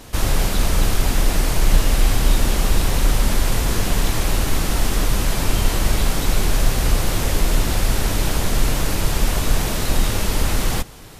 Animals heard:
Hermit Thrush